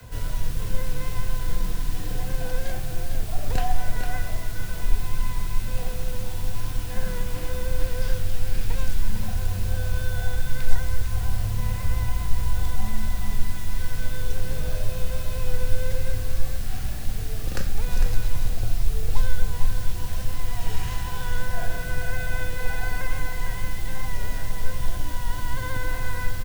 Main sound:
mosquito